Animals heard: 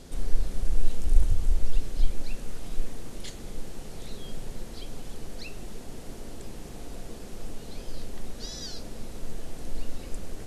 Hawaii Amakihi